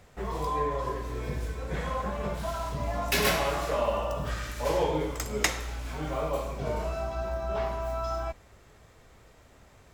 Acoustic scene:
restaurant